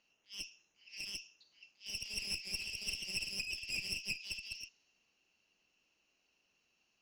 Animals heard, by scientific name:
Dendropsophus minutus, Dendropsophus nanus